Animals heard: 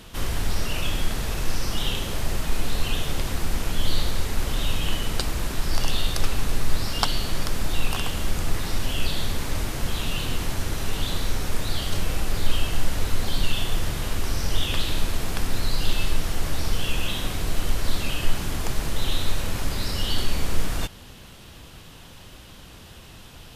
Red-eyed Vireo